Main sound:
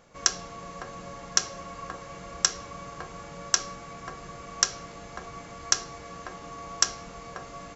valve